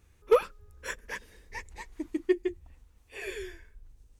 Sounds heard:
giggle, laughter, human voice